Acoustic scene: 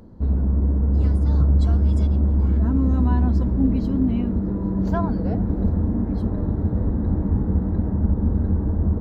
car